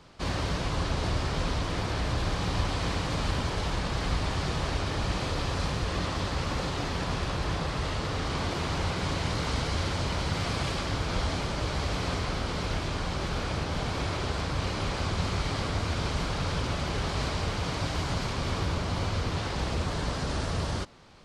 Water lapping the hull in monophonic glory on the Cape May-Lewes Ferry heading south recorded with DS-40 and edited in Wavosaur.